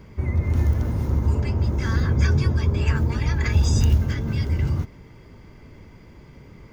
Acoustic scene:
car